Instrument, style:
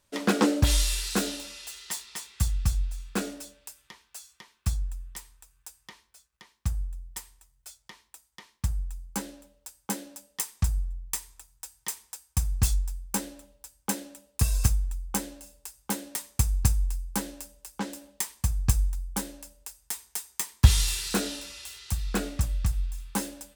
drum kit, rock